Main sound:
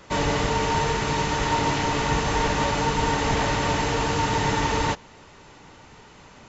fan